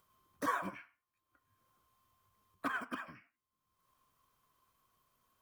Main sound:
cough